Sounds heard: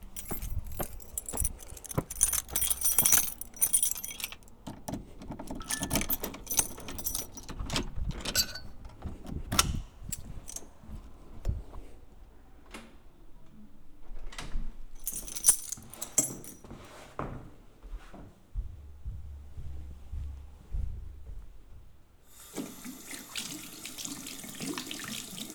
door open close, footsteps, keychain, phone ringing, running water